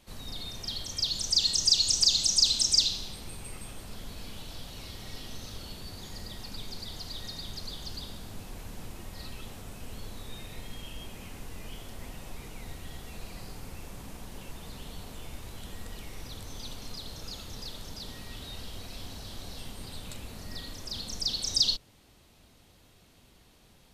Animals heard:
Black-capped Chickadee, Black-throated Blue Warbler, Black-throated Green Warbler, Blackpoll Warbler, Blue Jay, Eastern Wood pewee, Ovenbird, Rose-breasted Grosbeak, Scarlet Tanager